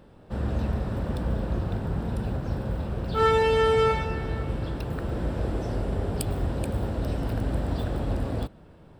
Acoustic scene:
residential area